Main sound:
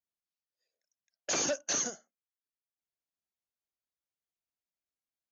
cough